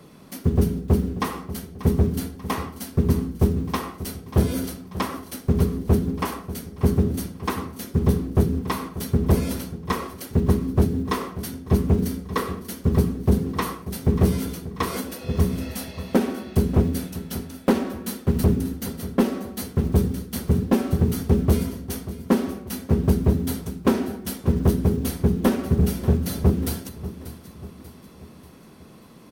This is a low quality recording from a Panasonic DVX camcorder microphone. This is a recording of random drum beats.
Because of the low quality recording, I have not separated any of the beats, and have faded one into the other.
The drum shells are Spaun, and the cymbals are a mixture of Zildjian and Paiste.
percussion, drummer, loop, percussion-loop